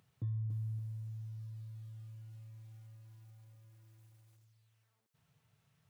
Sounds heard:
keyboard (musical), musical instrument, music